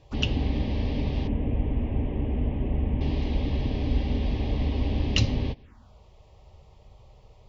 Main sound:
valve